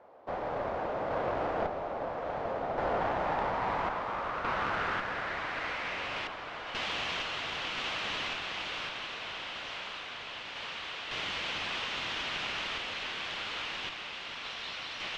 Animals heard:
MacGillivray's Warbler